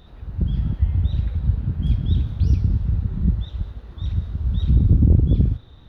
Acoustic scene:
residential area